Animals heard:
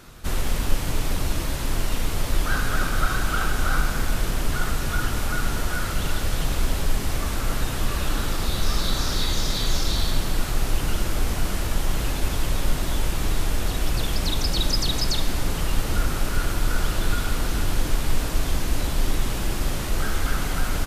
American Crow, Ovenbird